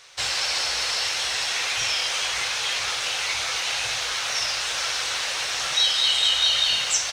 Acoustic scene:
park